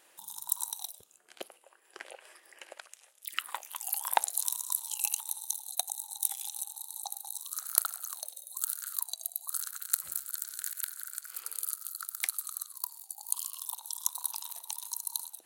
Crackling Chewinggum in a mouth of a child. More pouring out of the paperbag into the mouth at the middle of recording with chewing. Different mouth formants.
Without compression.
Only cut low end at about 500Hz to take away a little bit of breathing and denoised some backgroundnoise for more direct sound.